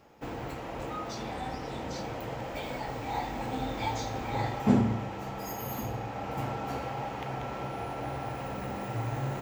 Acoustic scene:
elevator